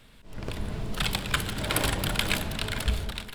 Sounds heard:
computer keyboard, typing, domestic sounds and home sounds